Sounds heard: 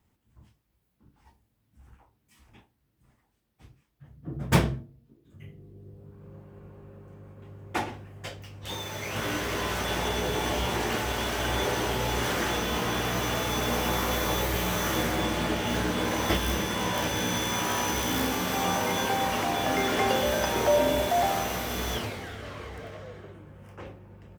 footsteps, microwave, phone ringing, vacuum cleaner